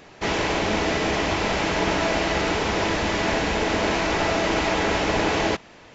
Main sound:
fan